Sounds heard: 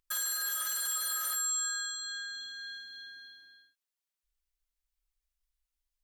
telephone, alarm